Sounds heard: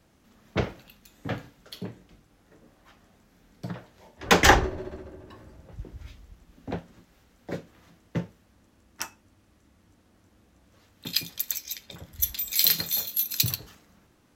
door open close, footsteps, keychain